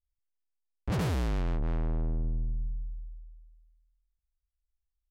HK sawnOD Fsharp3
bass-drum, f-sharp, hardstyle, kick, kickdrum, overdrive, percussion, saw